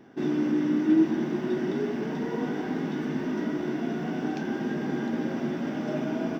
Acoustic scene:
subway